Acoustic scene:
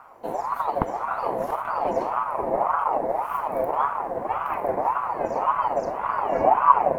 residential area